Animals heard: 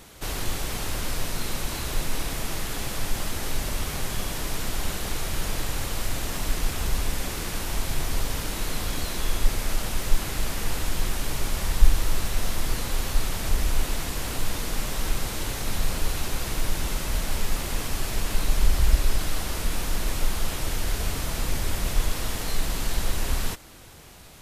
Mountain Chickadee, Yellow-rumped Warbler